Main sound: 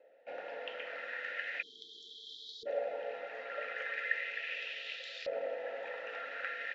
pump